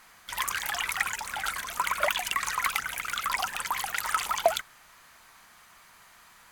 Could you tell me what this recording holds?
water river Guber small stream detailed subtle medium distance stereoXY
This sound effect was recorded with high quality sound equipment and comes from a sound library called Water Flow which is pack of 90 high quality audio files with a total length of 188 minutes. In this library you'll find various ambients and sounds on the streams, brooks and rivers.
ambient, atmo, atmosphere, brook, creek, detailed, flow, liquid, location, natural, nature, relaxing, river, soundscape, splash, stream, subtle, water